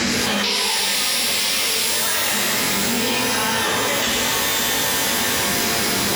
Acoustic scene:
cafe